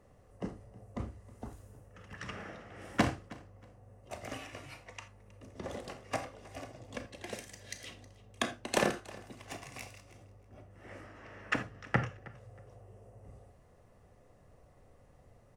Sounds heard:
footsteps, wardrobe drawer open close